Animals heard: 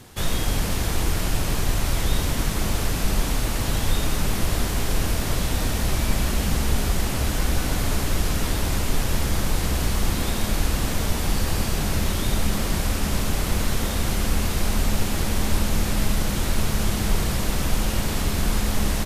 Yellow-bellied Flycatcher